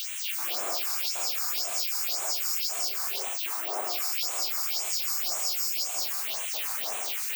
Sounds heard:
breathing, respiratory sounds